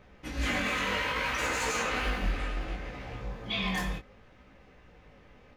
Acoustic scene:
elevator